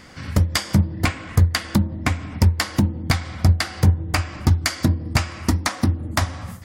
Este es el sonido de un tambor tocado en la parranda, género musical venezolano. Este instrumento está fabricado de madera y cuero. Lo grabamos como parte de una entrevista realizada a Rafael Rondón, director del grupo "El Valle". Se realizó una grabación simple con un celular Sony y luego se editó con Audacity, se ecualizó y normalizó.
"This is the sound of a drum played on the parranda, a Venezuelan musical genre. This instrument is made of wood and leather. We recorded it as part of an interview with Rafael Rondón, director of the group "El Valle". A simple recording was made with a Sony cell phone and then it was edited with Audacity, it was equalized and normalized."
cuero, Parranda, pujao, Tambor